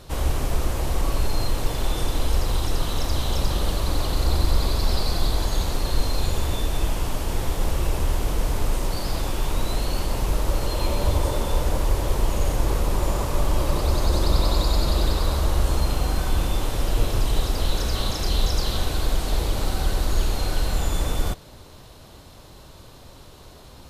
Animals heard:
Black-capped Chickadee, Brown Creeper, Eastern Wood pewee, Ovenbird, Pine Warbler